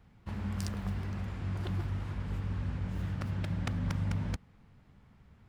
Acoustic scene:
residential area